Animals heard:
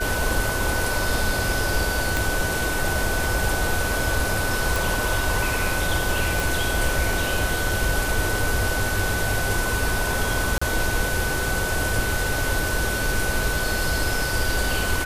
Orange-crowned Warbler